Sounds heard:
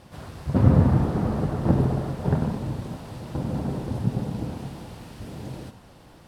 thunder, rain, water, thunderstorm